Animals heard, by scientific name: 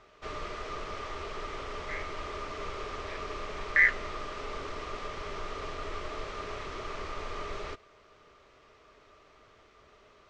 Boana bischoffi